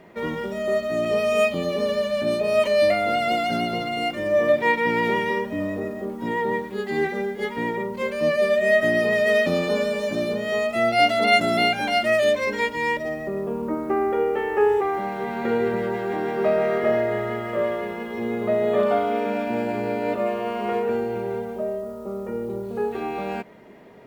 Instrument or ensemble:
accompanied violin